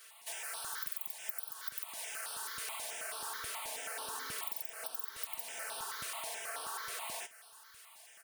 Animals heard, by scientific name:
Barbitistes obtusus